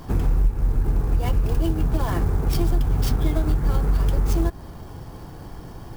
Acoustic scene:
car